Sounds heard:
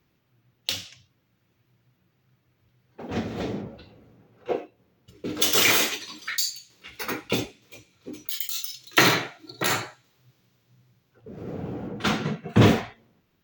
cutlery dishes, light switch, wardrobe drawer open close